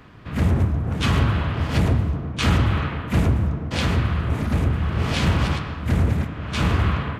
Flesh Factory Nightmare
Industrial sounding rhythmic thumping sfx.
thumping, mechanical, industrial, rythmic